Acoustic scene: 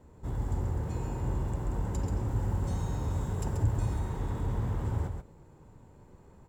car